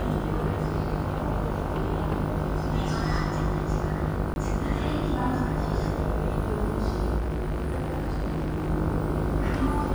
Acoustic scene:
subway station